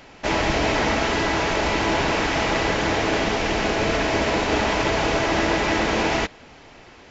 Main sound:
fan